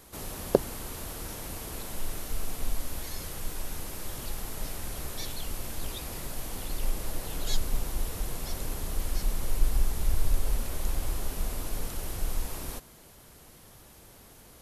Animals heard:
Eurasian Skylark, Hawaii Amakihi